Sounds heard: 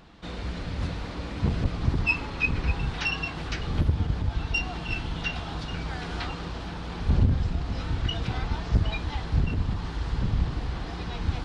boat and water vehicle, vehicle